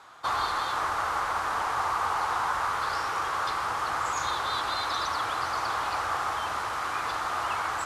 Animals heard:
Black-capped Chickadee